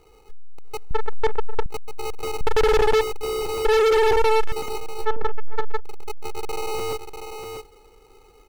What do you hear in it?
I generated a 440 sine wave in audacity and heavily processed it. It sounds like a radio that is breaking up.